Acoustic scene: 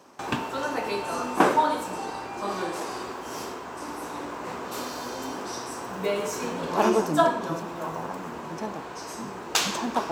restaurant